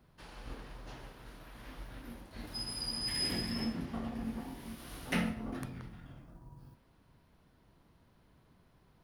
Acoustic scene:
elevator